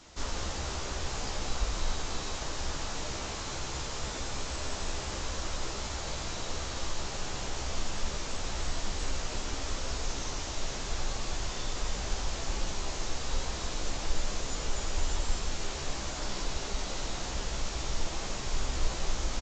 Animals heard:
Golden-crowned Kinglet, Mountain Chickadee